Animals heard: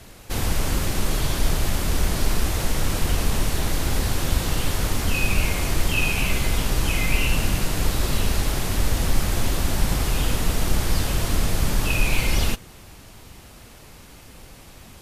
American Robin, Blue-headed Vireo